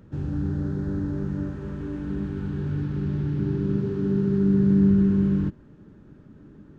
Ambience 04. Part of a collection of synthetic drones and atmospheres.